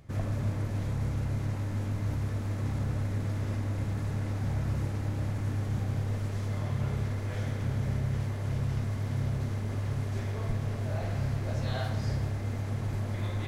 coffe machine motor
This sound is refered to the noise produced by the motor of a coffe machine.
campus-upf, coffe, machine, motor, noise